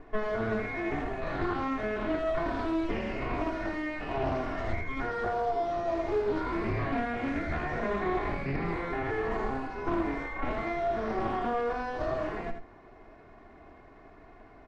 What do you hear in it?
Singing alien
An awful song by an alien who would never make it to Alien’s Got Talent! Sample generated via computer synthesis.